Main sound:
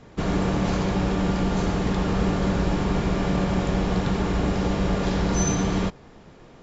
pump